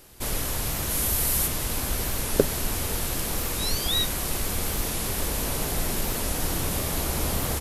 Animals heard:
Hawaii Amakihi